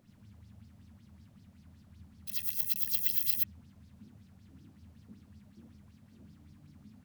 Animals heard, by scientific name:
Parnassiana chelmos